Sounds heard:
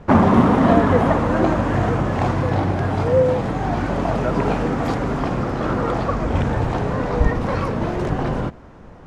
livestock and farm animals and working animals, animal